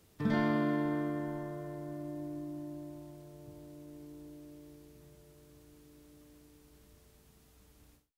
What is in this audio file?
Tape Ac Guitar 8
Lo-fi tape samples at your disposal.
Jordan-Mills, lo-fi, tape